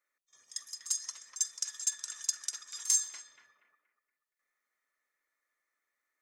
spoon on cup transformation - excited
Transformation 3 of the sound of a spoon stirring in a cup
alert, cup, excited, spoon